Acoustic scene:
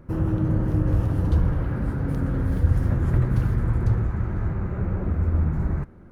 bus